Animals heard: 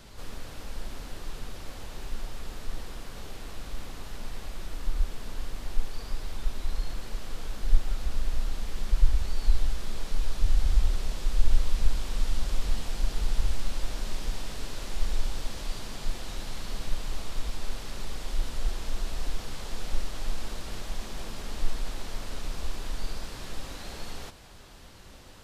Eastern Wood pewee